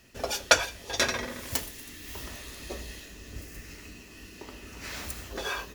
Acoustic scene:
kitchen